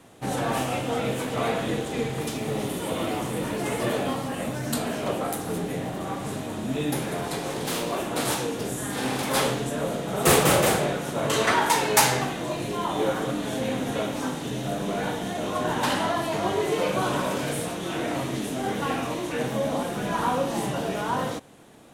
Ambience Coffee Shop 1
ambience, atmos, atmosphere, coffee, general-noise, shop